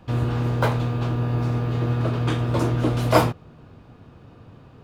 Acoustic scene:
kitchen